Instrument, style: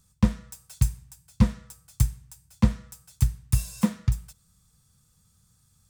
drum kit, rock